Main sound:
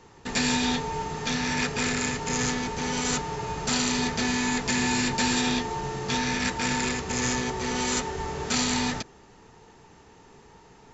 slide rail